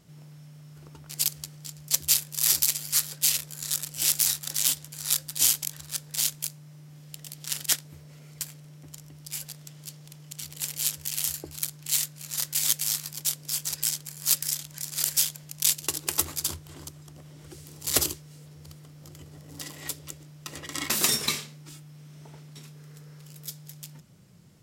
Stretching, clacking, and otherwise playing with a big plastic slinky.
Recorded with a Canon GL-2 internal microphone.
clack, request, slinky, stack, toy, toys, unprocessed